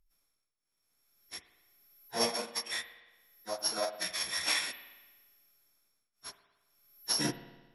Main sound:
cough